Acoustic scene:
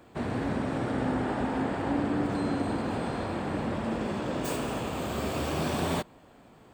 street